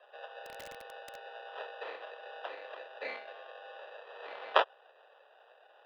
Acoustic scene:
elevator